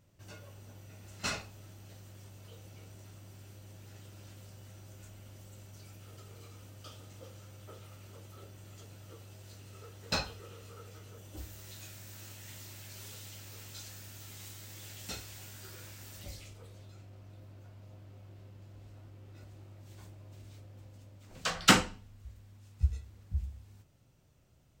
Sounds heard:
cutlery dishes, door open close, footsteps, running water